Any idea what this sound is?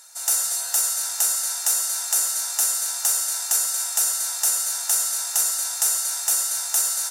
909 Ride Loop 130BPM
Sample from my latest free sample pack. Contains over 420 techno samples. Usefull for any style of electronic music: House, EDM, Techno, Trance, Electro...
YOU CAN: Use this sound or your music, videos or anywhere you want without crediting me and monetize your work.
YOU CAN'T: Sell them in any way shape or form.